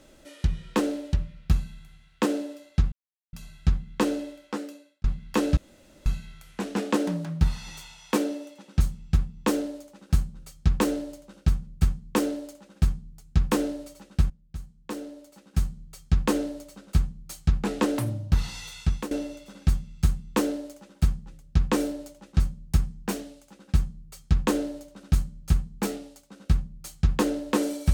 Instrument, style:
drum kit, rock